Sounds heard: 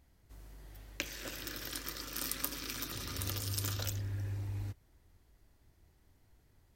running water